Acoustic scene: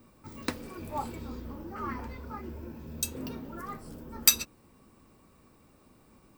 kitchen